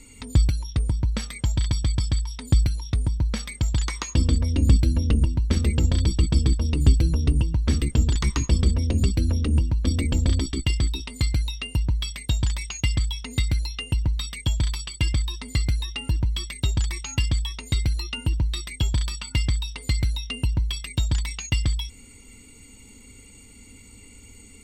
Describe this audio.
Exp MentalShort
Created using Garageband. Mixed up with various instruments.
Short, Experimental, Ambient